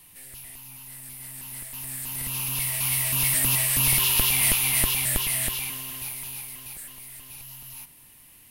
An ambient noise sound.